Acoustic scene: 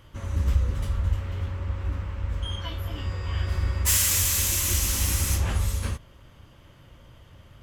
bus